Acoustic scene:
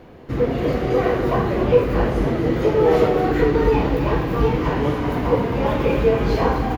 subway station